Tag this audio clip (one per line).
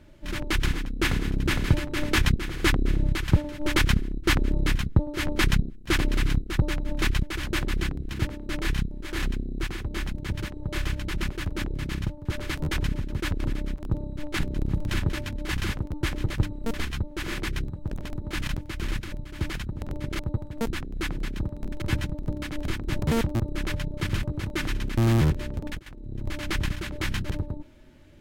weird
noise
glitch